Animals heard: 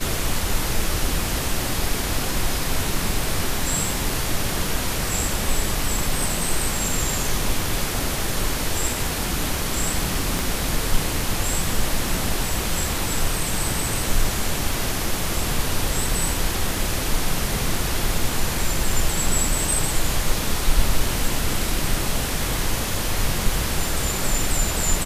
Golden-crowned Kinglet